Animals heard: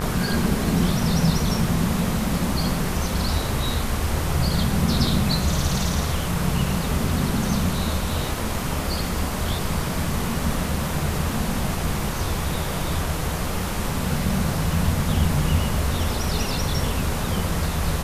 Dusky Flycatcher, Fox Sparrow, MacGillivray's Warbler, Mountain Chickadee, Mountain Quail, Western Tanager